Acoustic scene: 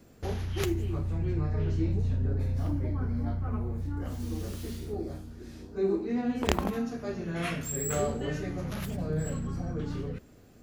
crowded indoor